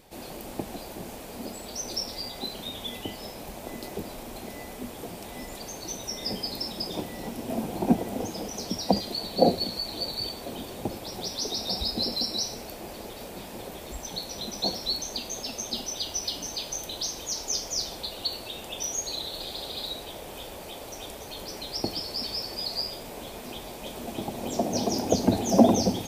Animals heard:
Brown Woodland-Warbler